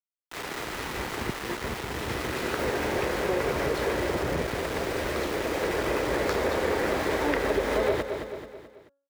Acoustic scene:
residential area